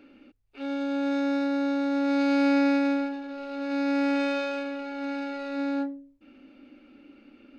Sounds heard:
bowed string instrument, musical instrument, music